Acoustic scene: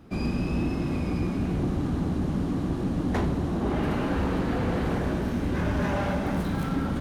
subway